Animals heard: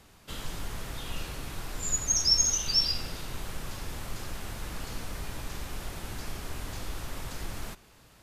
Brown Creeper, Red-eyed Vireo